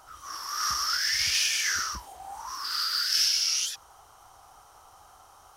efecto vocal creado en el closet
closet, efecto, vocal